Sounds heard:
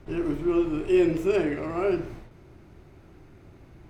male speech and man speaking, speech, human voice